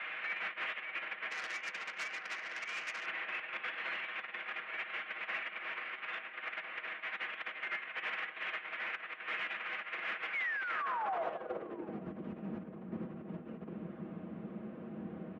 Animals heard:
Black-throated Green Warbler, Golden-crowned Kinglet, Hermit Thrush, Red-breasted Nuthatch, Red-eyed Vireo